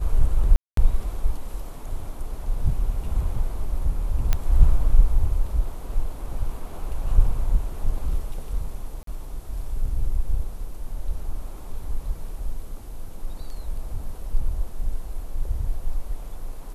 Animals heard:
Hawaii Amakihi